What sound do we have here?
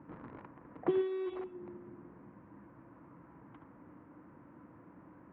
Car horn sounding